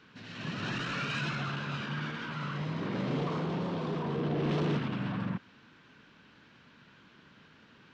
Fast Car Drive
Persecucion en coche,velocidad,frenazos,...
passing-by, drive, fast, car